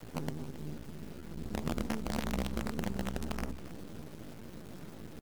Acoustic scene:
elevator